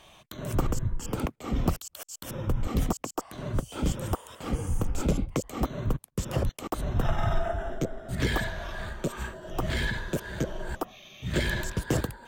Ha, ha ha mix 2021-05-16--11.28.21
Ermmm....Growling laughter with nonsensical whispering